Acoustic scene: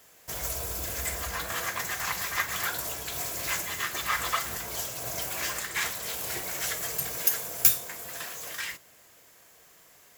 kitchen